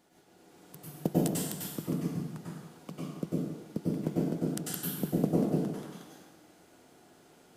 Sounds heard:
typing, domestic sounds and home sounds